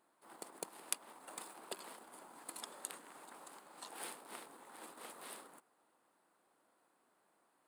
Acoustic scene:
street